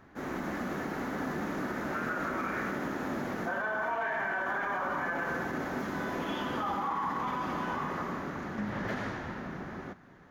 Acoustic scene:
subway station